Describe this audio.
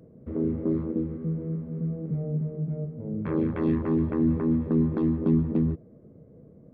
Space guitar noise. The question has always been…what is the space between space?